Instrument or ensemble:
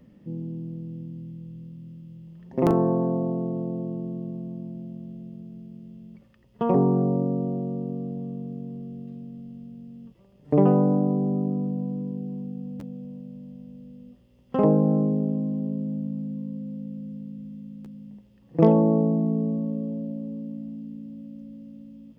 electric guitar